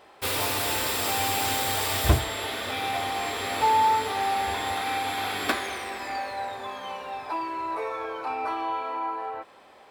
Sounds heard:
phone ringing, running water, vacuum cleaner